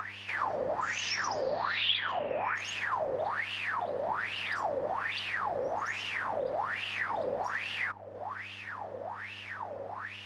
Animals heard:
Cabanis's Wren, Rufous-capped Warbler